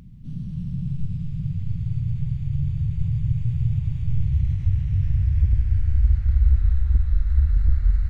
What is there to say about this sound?
A good bottom / underlay for a starting / landing UFO
Sci-Fi, Space